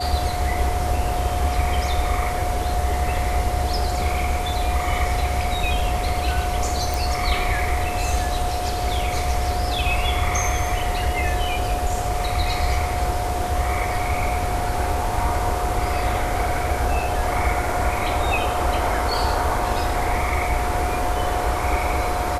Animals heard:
Gray Catbird